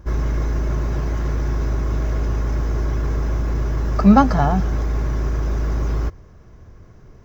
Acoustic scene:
car